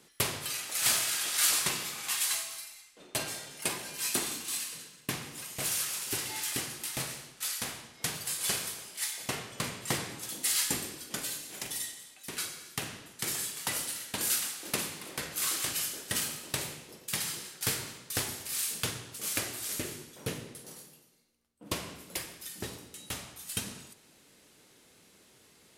Break Mirror002
44.1/16bit, Breaks huge mirrors.
44-1, 16bit, window, glass, smash, breaking, mirror, break